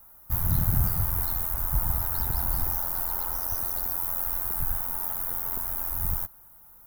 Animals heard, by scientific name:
Ruspolia nitidula